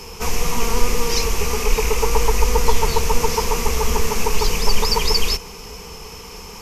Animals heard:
Chukar, Hawaii Amakihi